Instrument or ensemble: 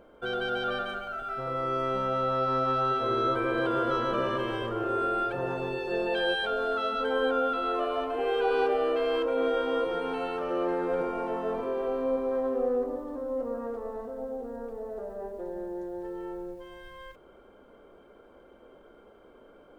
wind octet